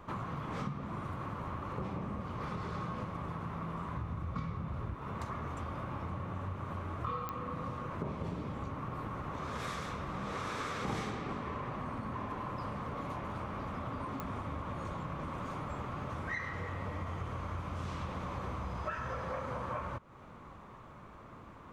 Downtown LA 09
One in a set of downtown los angeles recordings made with a Fostex FR2-LE and an AKG Perception 420.